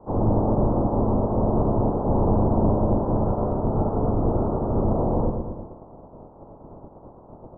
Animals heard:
American Crow, American Robin, Black-capped Chickadee, Red-eyed Vireo